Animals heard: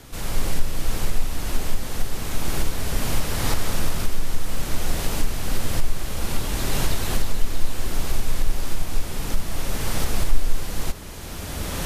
Ovenbird